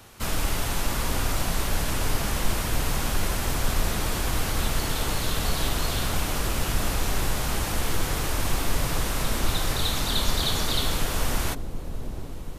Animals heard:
Ovenbird